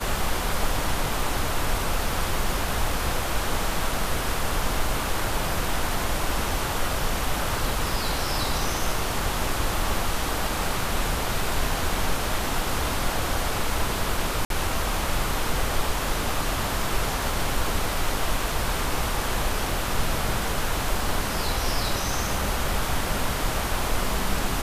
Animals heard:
Black-throated Blue Warbler